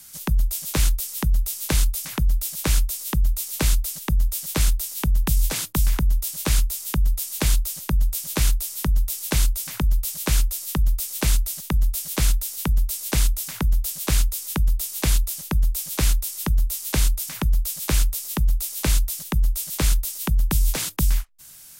clubgroove complete 1
club, dance, Glubgroove, house, samples, techno, trance